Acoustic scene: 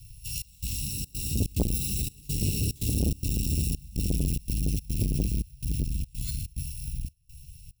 elevator